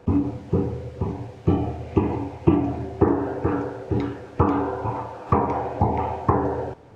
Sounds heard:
walk and footsteps